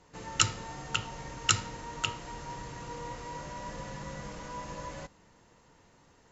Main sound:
valve